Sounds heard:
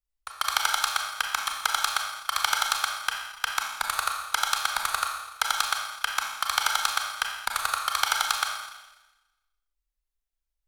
typing, domestic sounds and home sounds